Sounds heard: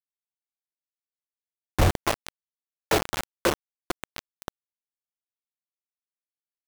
cutlery dishes, window open close